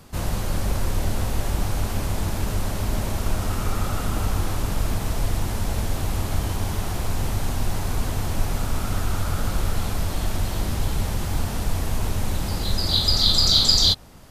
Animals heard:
Hairy Woodpecker, Ovenbird